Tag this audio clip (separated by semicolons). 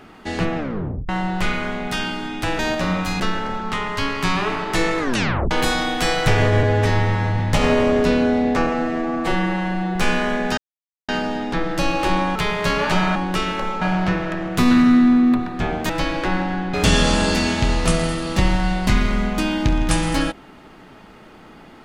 BPM; Music; 118; Bass; E-Major